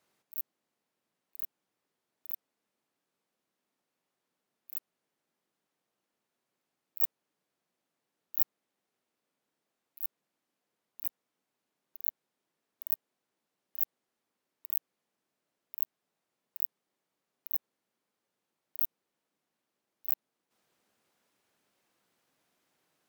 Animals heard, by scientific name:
Phaneroptera nana